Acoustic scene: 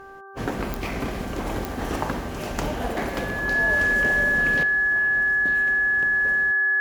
subway station